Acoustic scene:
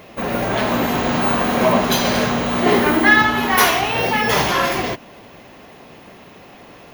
cafe